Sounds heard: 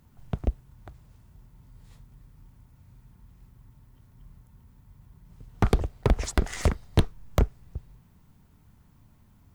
walk and footsteps